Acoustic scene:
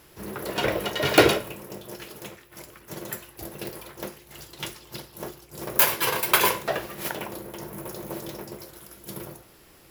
kitchen